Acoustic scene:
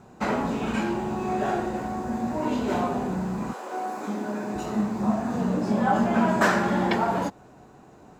restaurant